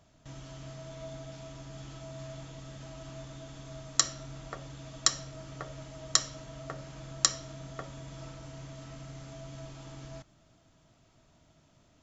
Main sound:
valve